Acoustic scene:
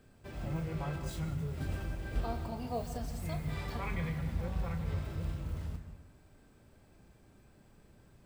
car